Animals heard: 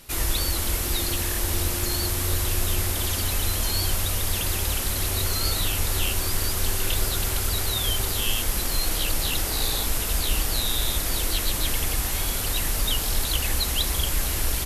Erckel's Francolin, Eurasian Skylark